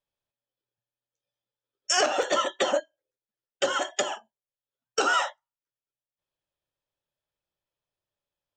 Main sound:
cough